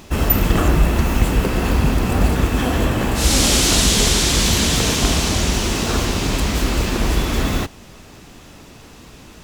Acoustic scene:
subway station